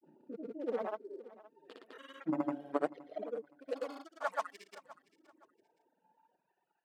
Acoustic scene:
crowded indoor